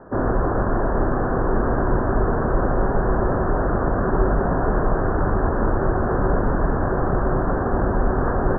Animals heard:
Red-eyed Vireo